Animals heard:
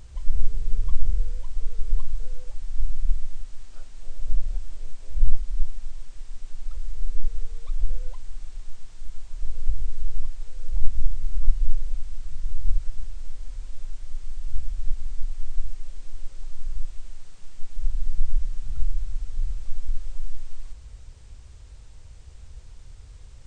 Hawaiian Petrel